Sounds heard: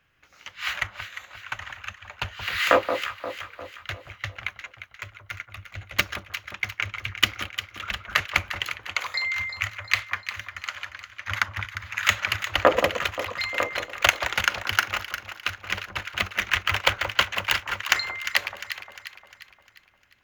keyboard typing, phone ringing